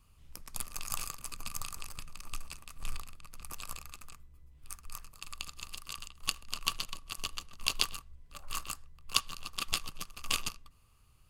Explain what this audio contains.
Pills in Bottle Open
Pills shaking in an open bottle.
pills, bottle, open